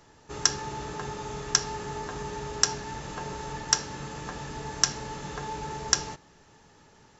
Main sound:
valve